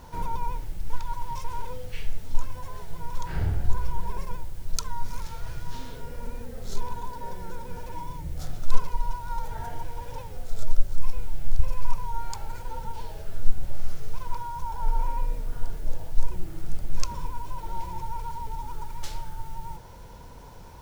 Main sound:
mosquito